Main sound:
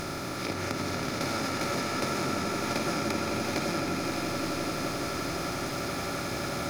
cough